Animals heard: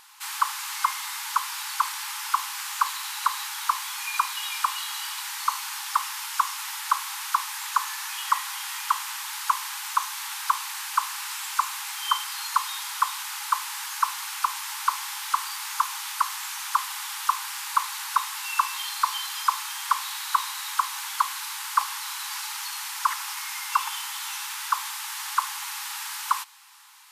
Eastern Chipmunk, Hermit Thrush